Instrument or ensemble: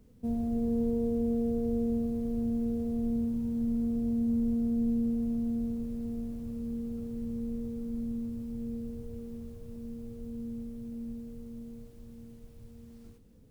grand piano